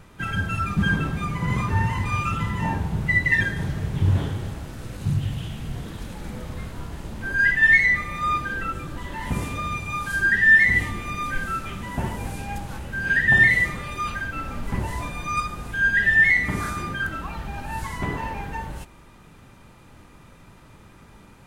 This is another recording from "Old Bell Park" in suburban Shanghai made on a weekday afternoon. This is primarily a recording of an outstanding flautist, but one can also identify the chirping of birds along with the sounds made by people sweeping the path. A small metal boat piloted by tourists can be heard bumping into the sides of a small, man-made river.